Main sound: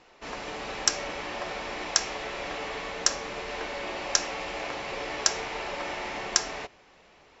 valve